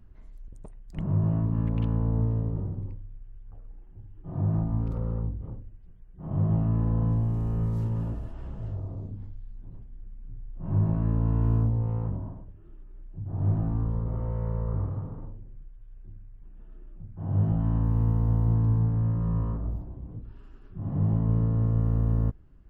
Mi vecino taladrando en su casa. My neighbor drilling in his home.